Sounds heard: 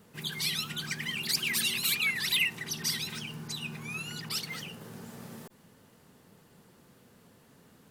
chirp and tweet, bird vocalization and bird call and bird song, bird, wild animals, animal